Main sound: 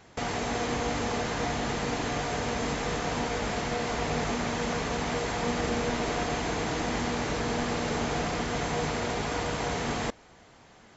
fan